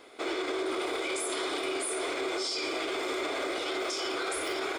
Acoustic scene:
subway